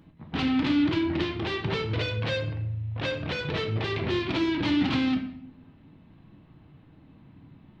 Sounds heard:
electric guitar, guitar, plucked string instrument, musical instrument, music